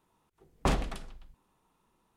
DOOR CLOSING - 2
Son de fermeture de porte. Son enregistré avec un ZOOM H4N Pro.
Sound of door closing. Sound recorded with a ZOOM H4N Pro.